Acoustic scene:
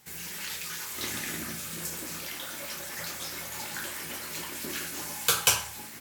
restroom